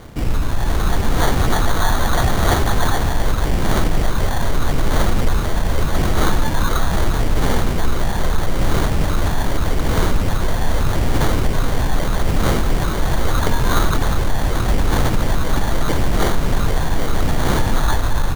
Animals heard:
Blackburnian Warbler, Dark-eyed Junco, Eastern Wood pewee, Ovenbird